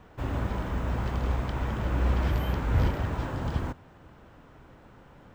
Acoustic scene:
residential area